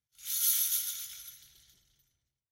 JinglingBells Wreath 02
a wreath of small metal bells jingling
jingle, jingling, bells